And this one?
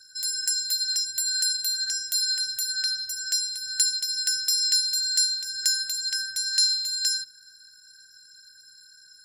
The ringing of a bell.